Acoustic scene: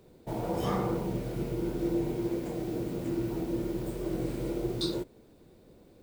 elevator